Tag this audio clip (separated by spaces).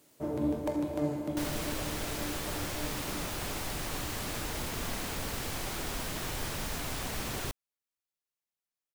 electronic ambience deep Room ambient machine sci-fi soundscape futuristic hover pad energy spaceship bridge space atmosphere rumble sound-design drone fx impulsion noise effect drive engine dark starship emergency background future